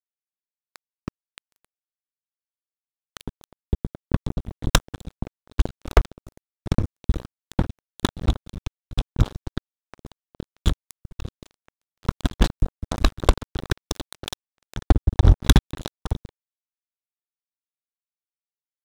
sfx turnschuhe auf parkett 01
Walking on wooden floor with sport shoes
running, steps, walking